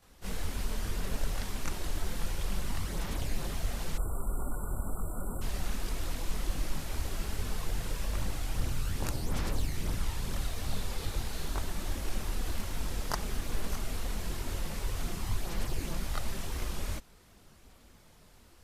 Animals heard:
Ovenbird